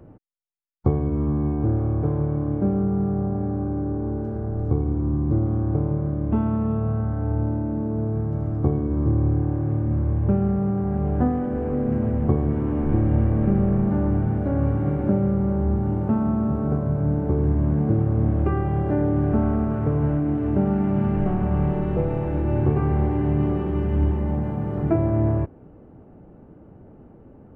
BCO - Äitienpäivä '22
Melodic piano, textured strings, and ethereal vocals.
ambience, ambient, atmosphere, calm, cinematic, drifting, ethereal, harmonic, melodic, new-age, piano, relaxing